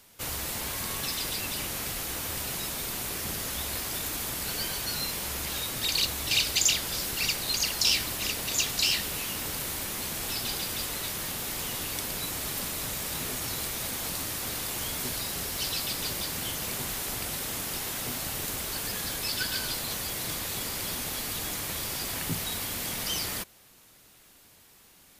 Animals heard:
White-browed Sparrow-Weaver